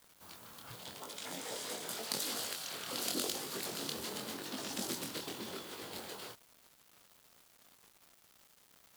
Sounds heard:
water, bird, wild animals, animal